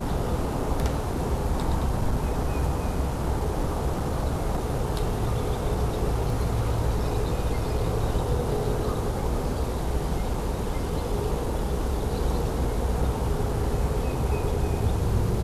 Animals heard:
Red-winged Blackbird, Tufted Titmouse